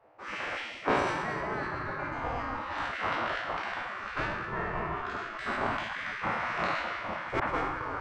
water entering in the deposits so we can drink it!
fluids, liquids